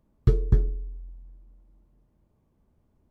Water cooler bottle x2
Bang the water cooler bottle (19 L) 2 times.
boom, coller, office, office-cooler, plastic-bottle, water-cooler-bottle